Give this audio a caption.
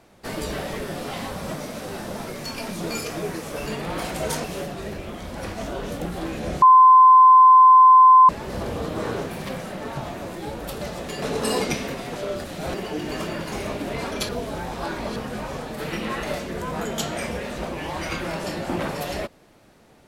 Crowd talking in Restaurant Eye, Amsterdam
Zoom iQ6 X/Y recording of a busy Dutch restaurant, EYE in Amsterdam.
conversation, chatter, soundscape, talking, eye, dutch, people, ambience, ambient, chat, crowd, walla, ambiance, background-sound, general-noise, amsterdam, atmosphere, voices, atmos, field-recording, restaurant